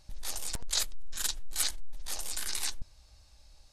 sparks, used for a damaged robot in our game.
electric, game, sparks, video